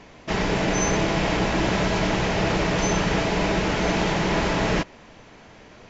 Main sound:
fan